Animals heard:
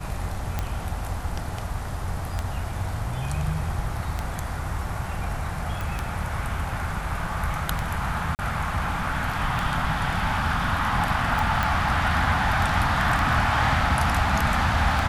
American Robin